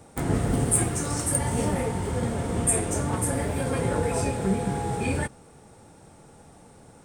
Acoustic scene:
subway